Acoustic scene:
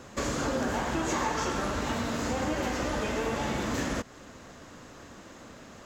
subway station